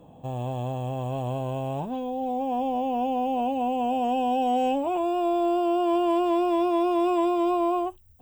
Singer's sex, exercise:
male, long tones